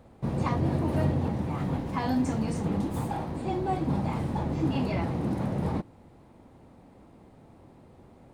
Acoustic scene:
bus